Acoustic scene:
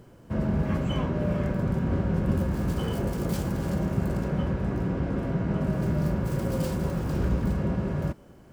subway